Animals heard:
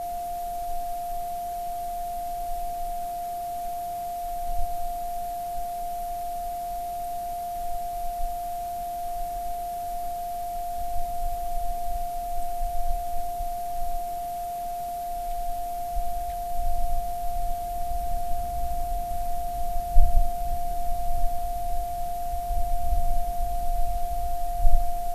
Gray-crowned Rosy-Finch, White-crowned Sparrow